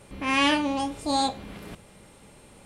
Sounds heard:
speech, human voice